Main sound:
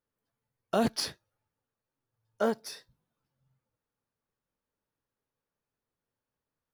sneeze